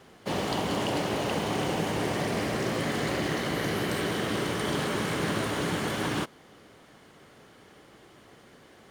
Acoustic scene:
park